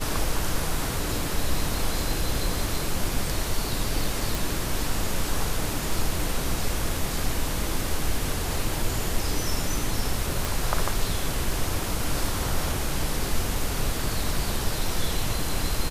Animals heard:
Black-throated Blue Warbler, Brown Creeper, Yellow-rumped Warbler